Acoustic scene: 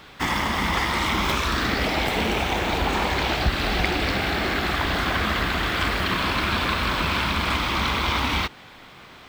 park